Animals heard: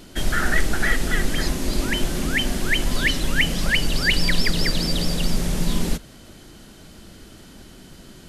Erckel's Francolin, Hawaii Amakihi, Northern Cardinal